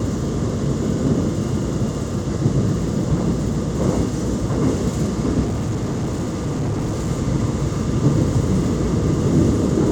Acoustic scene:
subway